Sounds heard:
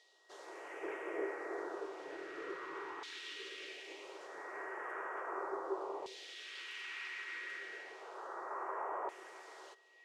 thunder, rain, thunderstorm, water